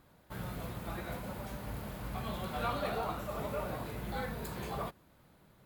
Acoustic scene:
crowded indoor